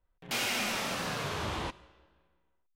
Massive Machine Shutdown
machine, machinery, mechanical, robot, sci-fi, sound-effect